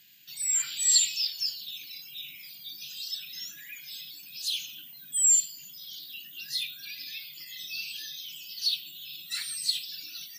birds singing in the garden
birds singing in my garden
garden, field-recording, sparrow, birds, singing, ambient, spring, bird